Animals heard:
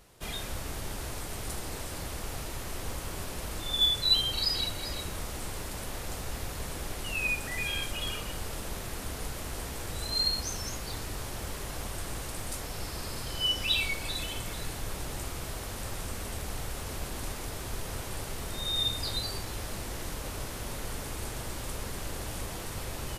Hermit Thrush, Orange-crowned Warbler